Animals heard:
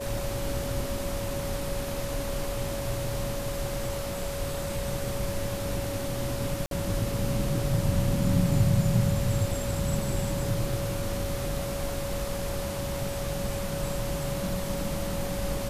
Golden-crowned Kinglet